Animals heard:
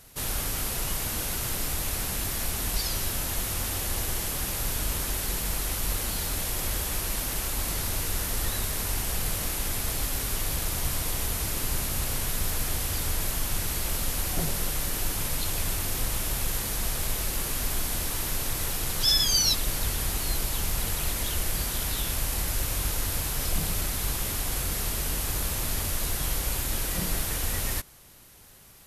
Hawaii Amakihi, Hawaiian Hawk